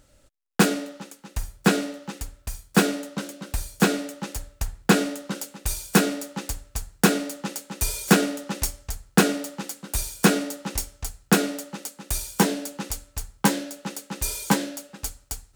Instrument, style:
drum kit, funk